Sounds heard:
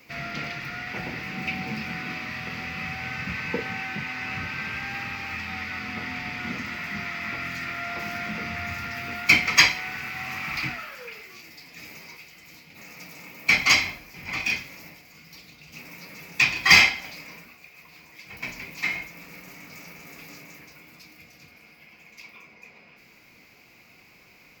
cutlery dishes, running water, vacuum cleaner